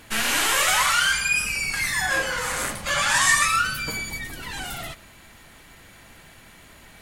Squeaky Bathroom Door
This is the bathroom door from the EDD, it was so squeaky. Recorded with iPhone 8.
opening, squeaking, door, squeaky, squeak, creaky, open, close